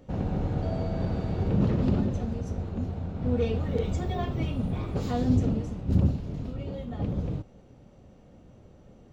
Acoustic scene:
bus